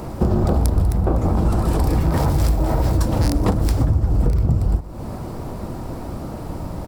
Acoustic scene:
bus